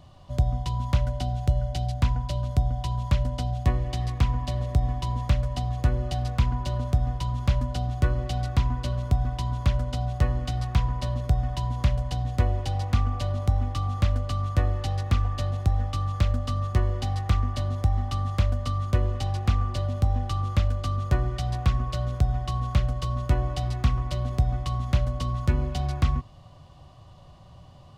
bells electronic loop.
synth list:sylenth,massive,ableton live.